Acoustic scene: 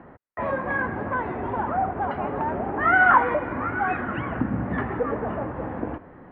residential area